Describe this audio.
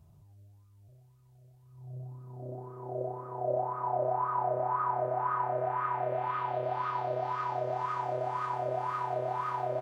This is two fast filter sweep sounds using WASP filter and an analog bit crusher. One at note C2 and the other at B2 (sort of).